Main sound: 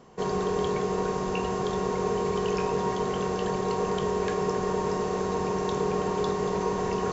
pump